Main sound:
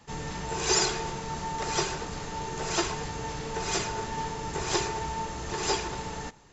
slide rail